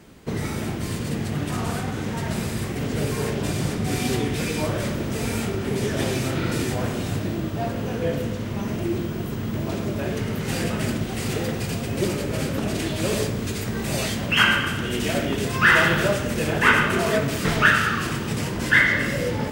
Airport Lounge Brisbane 2
Ambient sounds of terminal lounge. Recording chain: Panasonic WM61-A microphones - Edirol R09HR